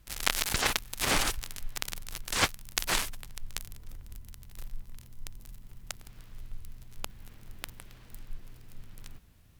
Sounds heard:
crackle